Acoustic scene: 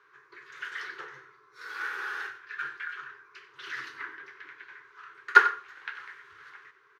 kitchen